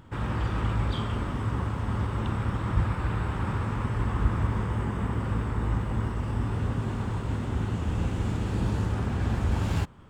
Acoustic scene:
residential area